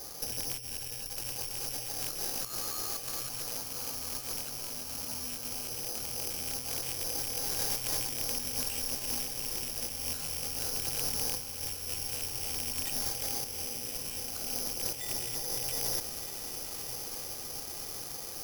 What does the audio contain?
Water synthetic glacial cave
Standing inside of a cave made completely of ice, the cold drips glisten as they hit the glacial stalagmites.
Synthesized in Max/msp and mastered in Logic 7 pro
cave, competition, glacial, processed, synthesized, synthetic, water